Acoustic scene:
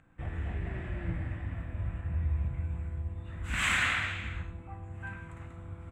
bus